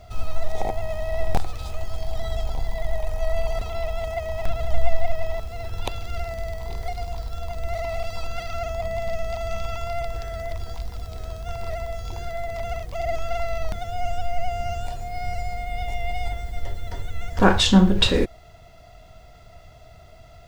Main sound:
mosquito